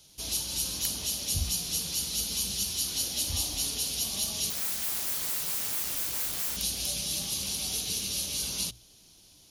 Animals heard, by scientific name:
Cryptotympana takasagona